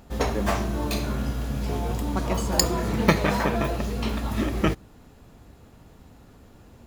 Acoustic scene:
restaurant